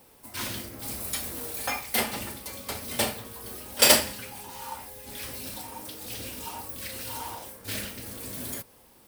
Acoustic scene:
kitchen